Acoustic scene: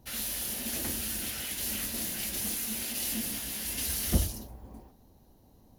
kitchen